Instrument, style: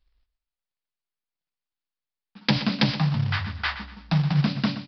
drum kit, neworleans